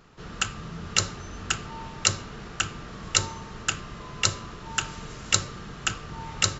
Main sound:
valve